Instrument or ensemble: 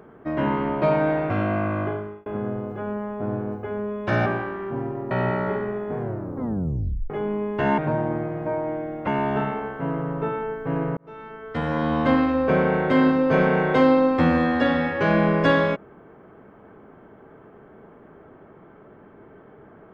solo piano